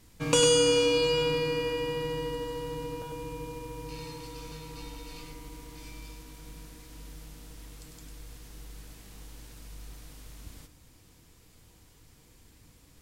Well known song containing both tragedy and joyce, which later is accented by the only string that is tuned.